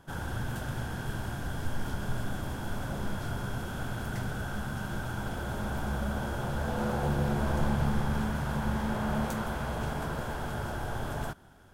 ambience in my driveway 07182013 1
Ambience recorded in my driveway at night after heavy rains.